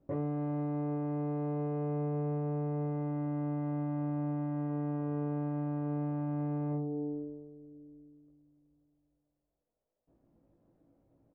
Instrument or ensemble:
cello